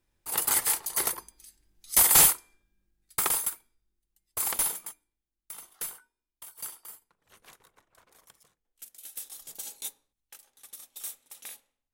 Cutlery Silverware
The sound of cutlery.
metal, cutlery, blade, spoon, knive, silverware, cradle, flatware, knife, steel, knifes, fork, tupperware